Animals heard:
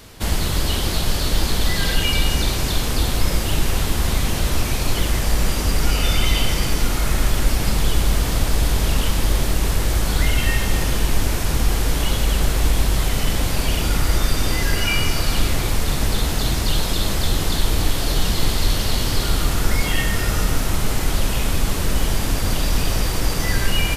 Ovenbird, Red-eyed Vireo, Wood Thrush, Yellow-rumped Warbler